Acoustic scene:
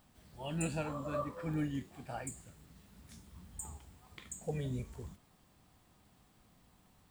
park